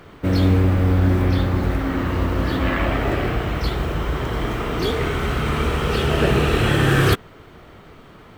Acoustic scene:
residential area